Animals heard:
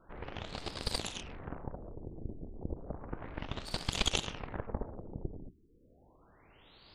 Black-throated Green Warbler, Eastern Wood pewee, Red-eyed Vireo